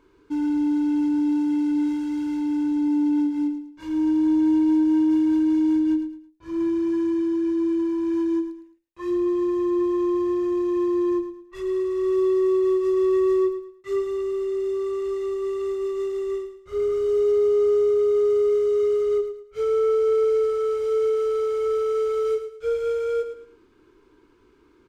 panflute scale octave and a half
to be sliced up and used in a program like SliceX to make a midi controlled instrument. could also be sliced up and placed manually, I suppose.
I used a 3/4 in. diameter PVC tube stopped at one end and water to create all of the notes. the notes have even temperament. they may be slightly off in terms of tuning at the top end, but overall, I'd say not too much.
also, I used a pop filter, but halfway through I realized that for a lot of the notes I was somewhat blowing on the mic (pop filter can only do so much). I'm sure if some were to take the time and listen for it they would, but this effect is not terribly noticeable.
chromatic, flute, instrument, music, musical, note, notes, octave, pan, panflute, pipe, PVC, scale, wind